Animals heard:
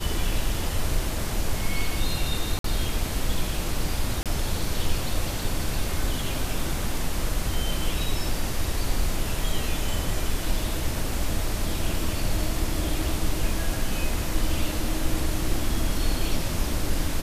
Hermit Thrush, Red-eyed Vireo